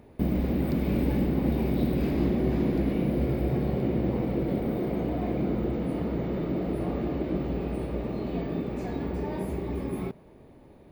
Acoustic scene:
subway